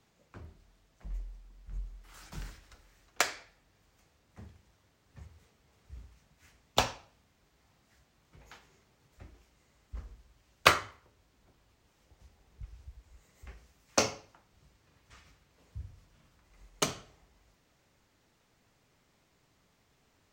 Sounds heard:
footsteps, light switch